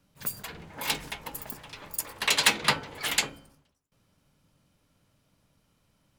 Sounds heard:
keys jangling, domestic sounds and home sounds